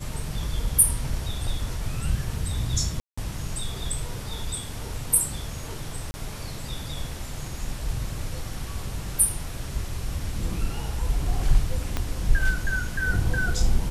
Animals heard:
Clay-colored Thrush, Long-tailed Manakin, Yellow-throated Euphonia, unidentified bird